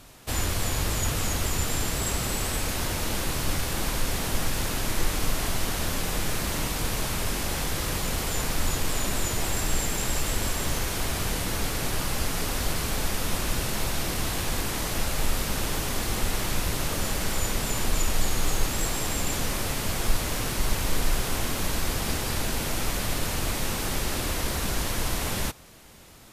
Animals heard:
Golden-crowned Kinglet